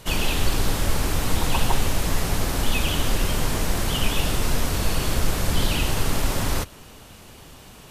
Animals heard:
Black-throated Green Warbler, Ovenbird, Red-eyed Vireo, Yellow-bellied Sapsucker